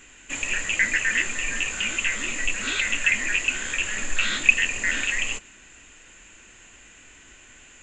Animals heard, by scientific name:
Boana bischoffi, Leptodactylus latrans, Scinax perereca, Sphaenorhynchus surdus